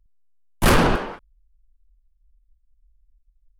44 Magnum Remixed
This is my 1st attempt at sound editing. I took a .44 Magnum sound, that was fired in an open field with trees, then mixed it so it sounds more like it was fired in a room. I also made it more throaty and loud, to add to the effect.